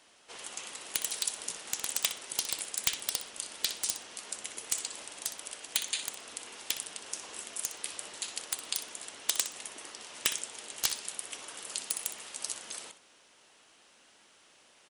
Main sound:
rain